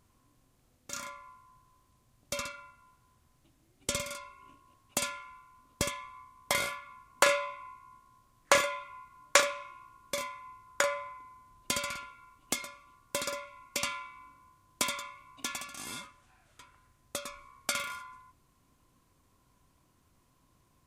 Tin can again....